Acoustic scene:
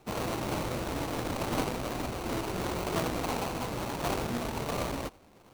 crowded indoor